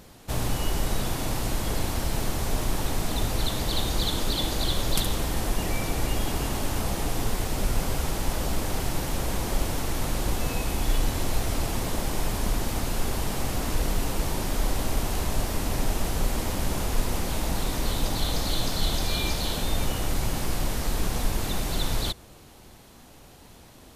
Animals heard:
Hermit Thrush, Ovenbird